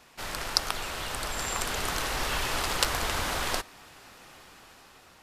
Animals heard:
Brown Creeper